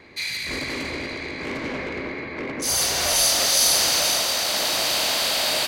psycho texture
A most thrilling texture
joltin'joe's
drone, horror, thriller